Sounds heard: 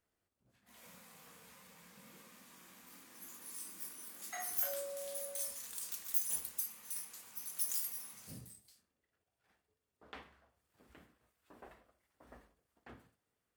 bell ringing, footsteps, keychain, running water